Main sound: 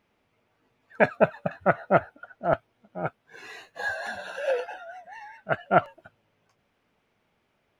laughter